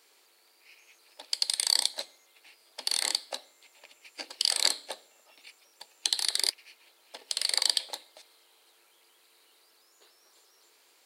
Spieluhr-aufziehen
music-box, antique